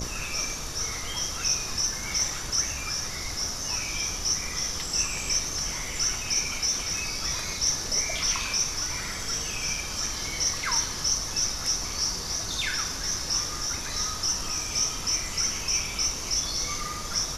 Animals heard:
Chestnut-winged Foliage-gleaner, Hauxwell's Thrush, Russet-backed Oropendola, Undulated Tinamou, White-winged Becard